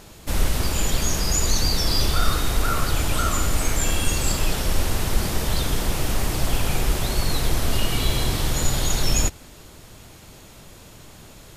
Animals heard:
American Crow, Blackburnian Warbler, Brown Creeper, Eastern Wood pewee, Red-eyed Vireo, Wood Thrush